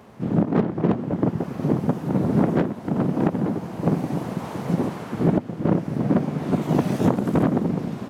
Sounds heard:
traffic noise and roadway noise, engine, motor vehicle (road), vehicle